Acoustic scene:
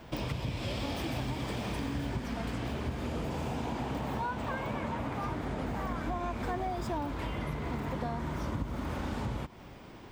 residential area